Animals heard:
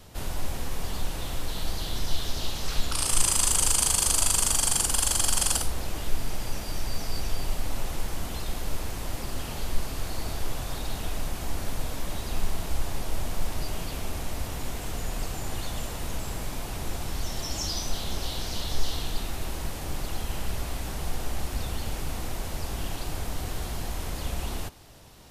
Blackburnian Warbler, Chestnut-sided Warbler, Eastern Wood pewee, Ovenbird, Red Squirrel, Red-eyed Vireo, Yellow-rumped Warbler